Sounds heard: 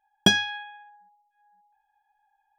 acoustic guitar, guitar, plucked string instrument, musical instrument, music